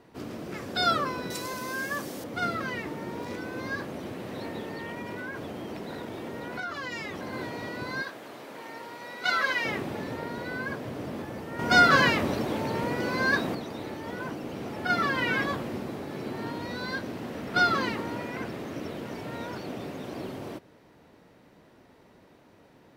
GAVIOTAS OMAN
A flock of idle seagulls flying about or just standing there, at the Al-Balled Site, near the Land of Frankincense Museums, in Salalah, Oman. (Mono 48-24; Rode NTG-2 Shotgun Mic/Marantz PMD Portable Recorder.)
magoproduction, oman, sea